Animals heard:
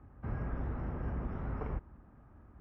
Buff-throated Woodcreeper, Fasciated Antshrike, Piratic Flycatcher